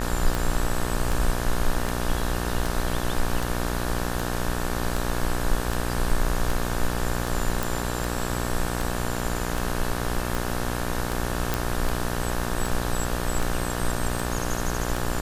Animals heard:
Cassin's Finch, Golden-crowned Kinglet, Hammond's Flycatcher, Red-breasted Nuthatch